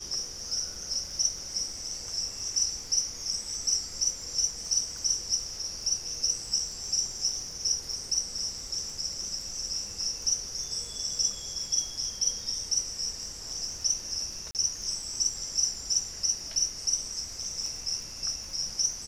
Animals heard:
Amazonian Grosbeak, Screaming Piha, Thrush-like Wren